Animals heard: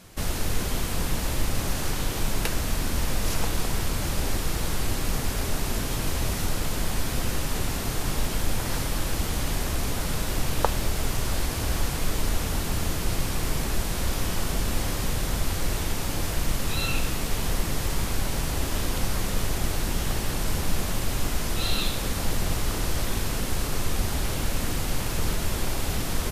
Unknown